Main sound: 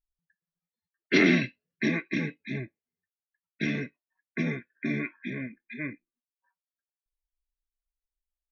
throat clearing